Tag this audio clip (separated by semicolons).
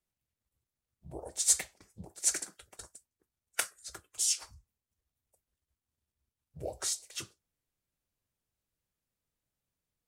monster; creature; space; weird; gabber; clicking; bug; Insectoid